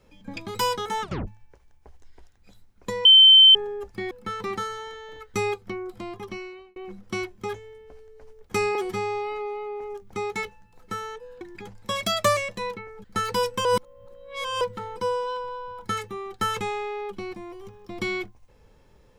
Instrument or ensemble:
acoustic guitar